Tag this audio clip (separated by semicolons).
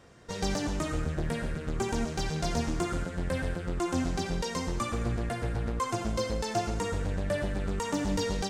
LemonDAW; Software; Tracker